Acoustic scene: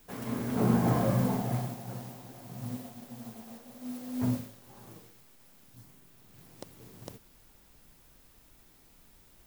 elevator